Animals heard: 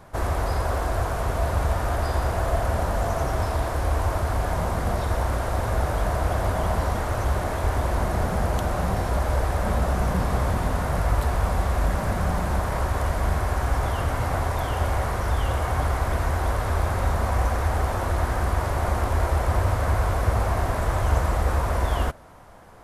Northern Cardinal